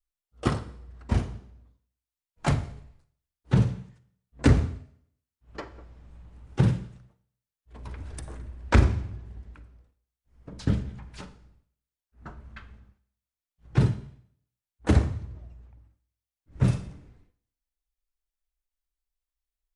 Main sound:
car